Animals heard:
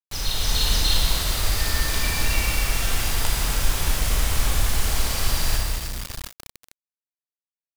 Black-throated Green Warbler, Dark-eyed Junco, Hermit Thrush, Ovenbird